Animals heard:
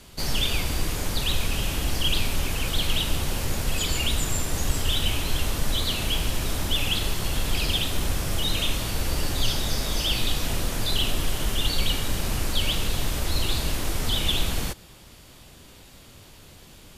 Black-throated Green Warbler, Blackburnian Warbler, Indigo Bunting, Red-eyed Vireo